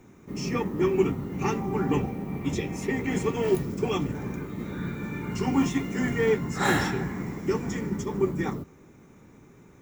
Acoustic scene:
car